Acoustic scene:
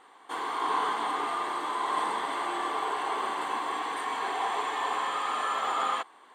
subway